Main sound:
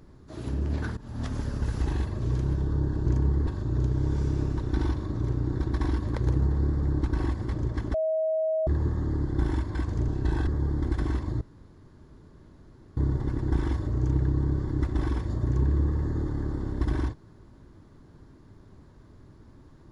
car